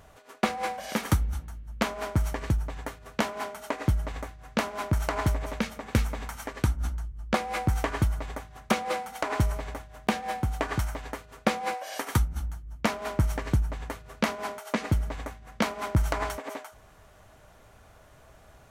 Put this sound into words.
Blame The Kush
I love kush...and beats that are at 87 BPM and sound like this!
87, beat, bitcrush, bpm, dnb, dub, electronic, good, hip, hop, kit, kush, rap, snickerdoodle